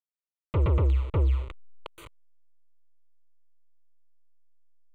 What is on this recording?
Rhythmmakerloop 125 bpm-43
This is a pure electro drumloop at 125 bpm and 1 measure 4/4 long. A variation of loop 42 with the same name. An electronic kick, some side sticks and a single hihat or cymbal. It is part of the "Rhythmmaker pack 125 bpm" sample pack and was created using the Rhythmmaker ensemble within Native Instruments Reaktor. Mastering (EQ, Stereo Enhancer, Multi-Band expand/compress/limit, dither, fades at start and/or end) done within Wavelab.
125-bpm, drumloop, electro